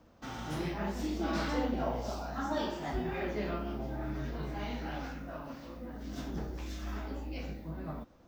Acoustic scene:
crowded indoor